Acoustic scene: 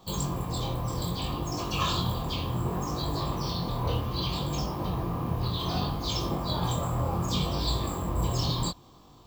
residential area